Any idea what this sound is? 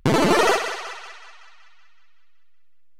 Synth chiptune 8 bit ui interface 2
8, interface, ui, bit, chiptune